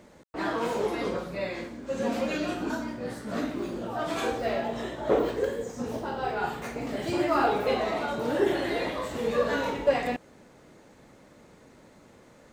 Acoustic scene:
cafe